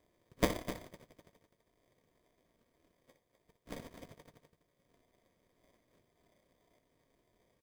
FX Sproing 01
Wood snapping back into position; a kind of cartoonish SPROING!